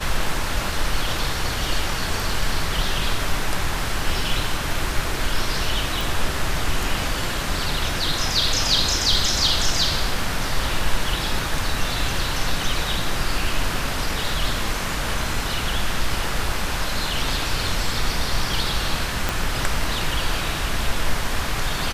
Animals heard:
Ovenbird, Red-eyed Vireo